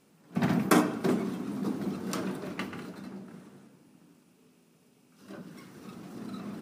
Sound of old elevator
close, door, doors, elevator, lift, metal, old, open